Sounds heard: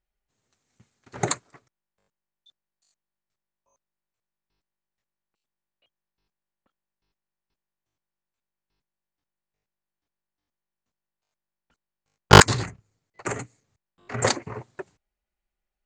window open close